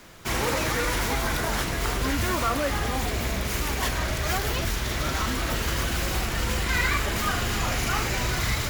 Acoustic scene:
residential area